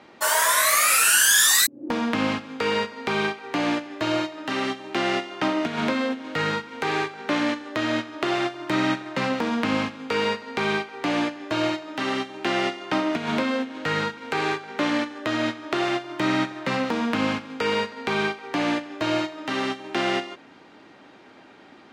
Pop Music
pop, Electric, Music, Sound